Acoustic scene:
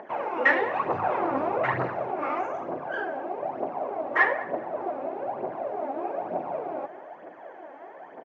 elevator